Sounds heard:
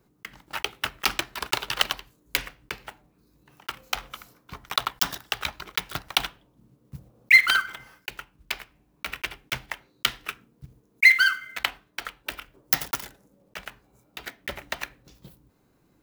keyboard typing, phone ringing